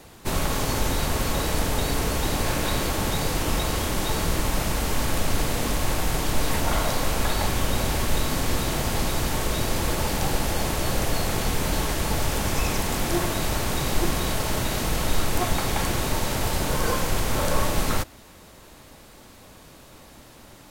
Forest outside the village XY
Ambience of the forest outside the village with woodpecker.
Roland R-26 internal XY microphones.
roland-R-26, dog, R26, field-recording, ambience, woodpecker, forest